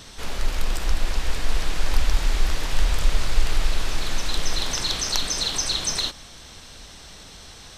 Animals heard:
Ovenbird